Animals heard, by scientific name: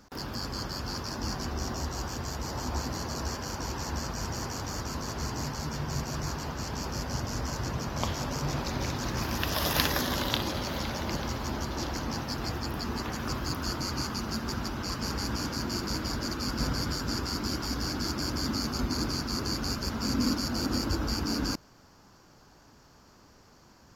Cicada orni